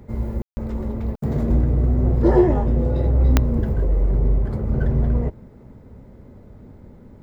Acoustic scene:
bus